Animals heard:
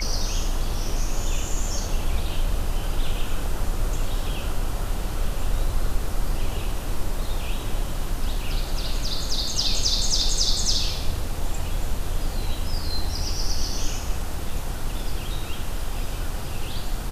Black-throated Blue Warbler, Northern Parula, Ovenbird, Red-eyed Vireo